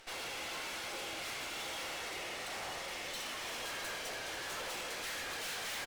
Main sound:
train